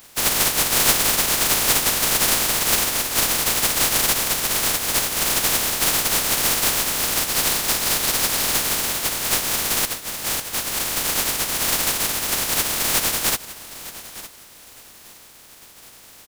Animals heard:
Common Yellowthroat